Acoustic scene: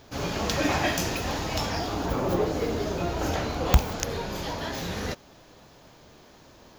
crowded indoor